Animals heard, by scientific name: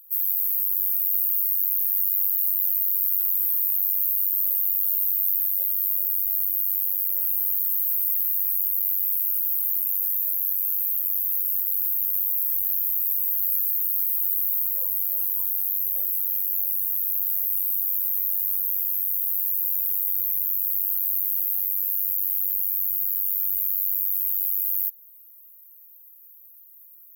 Ruspolia nitidula